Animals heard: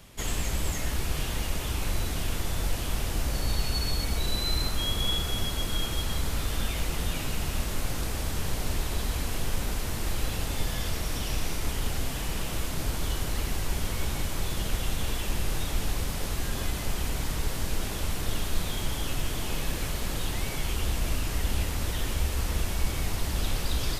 Black-and-white Warbler, Black-throated Blue Warbler, Ovenbird, Veery, White-throated Sparrow